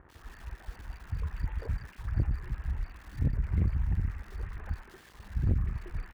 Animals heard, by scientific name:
Gryllus campestris